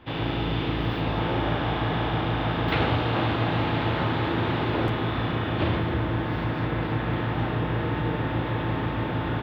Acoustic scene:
subway